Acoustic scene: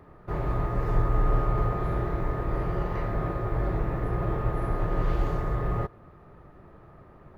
elevator